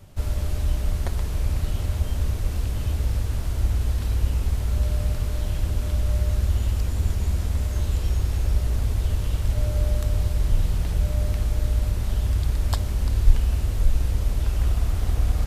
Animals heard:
Black-and-white Warbler, Red-eyed Vireo